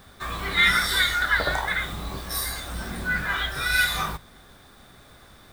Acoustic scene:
residential area